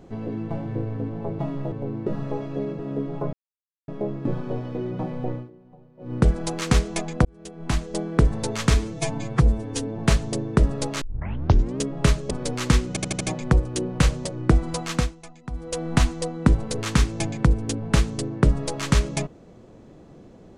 SYNTH LOOP
electro, loop, techno